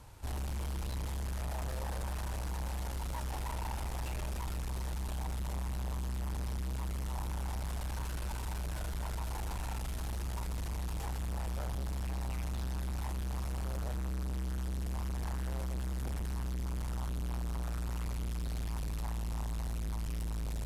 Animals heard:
Laughing Dove, Ring-necked Dove